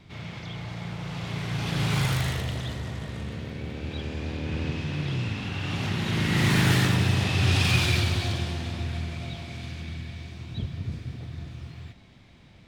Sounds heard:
motorcycle, traffic noise and roadway noise, motor vehicle (road), vehicle